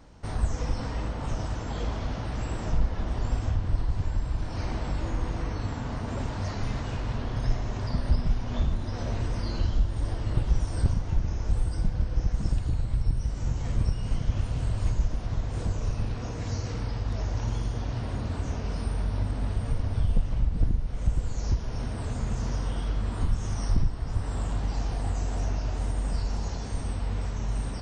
It is dusk on an autumn evening on the south side of the river Thames, a few feet downstream from Vauxhall Bridge. Innumerable starlings have congregated in a murmuration underneath (in fact inside the fabric of) the bridge to noisily discuss the day before sleep. Overhead, cars and buses thump across the bridge panels, while small groups of city workers, nurses and spies head home or for drinks. All the while the river laps away as an unconscious heartbeat, and is churned up by the thrum of a passing riverboat.
Birds, Boat, Cars, Field-recording, River, Thames